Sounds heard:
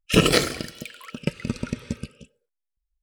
gurgling, water